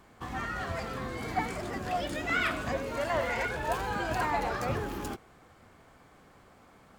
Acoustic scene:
park